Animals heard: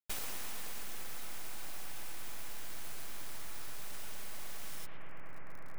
Chinese Hwamei